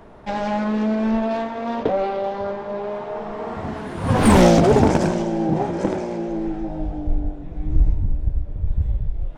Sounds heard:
race car and auto racing, accelerating and revving and vroom, car, motor vehicle (road), vehicle, engine